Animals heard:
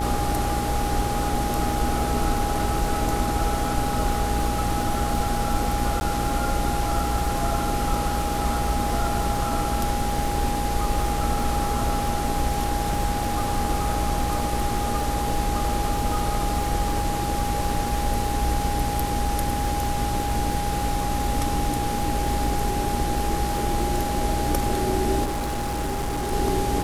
Canada Goose